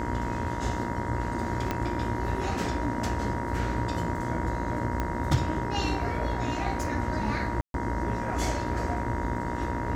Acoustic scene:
restaurant